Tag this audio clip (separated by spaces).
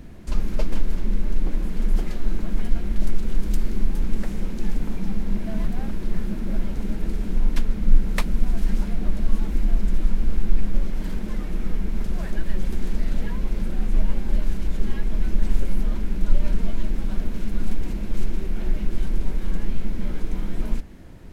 barcelona chatting food mercado talking people market